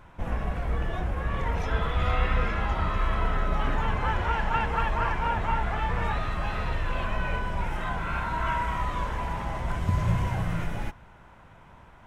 American football in Lexington, Kentucky.